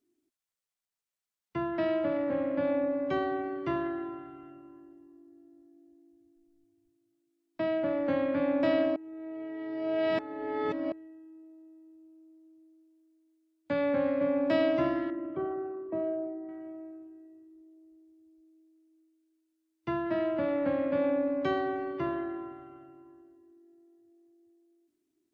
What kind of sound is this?
Piano music created for various purposes. Created with a syntheziser and recorded with MagiX studio.